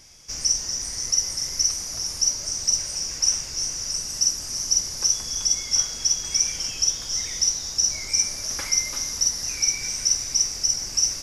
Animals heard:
Amazonian Grosbeak, Hauxwell's Thrush, Olivaceous Woodcreeper, Plumbeous Antbird, Plumbeous Pigeon, Solitary Black Cacique